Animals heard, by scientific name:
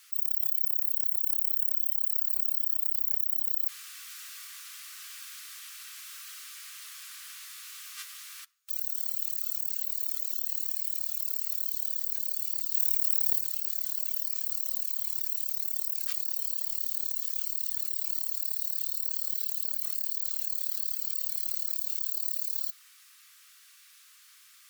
Anelytra tristellata